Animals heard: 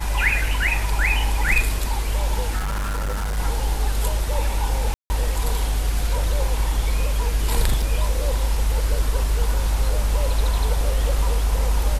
Red-eyed Dove, Slate-colored Boubou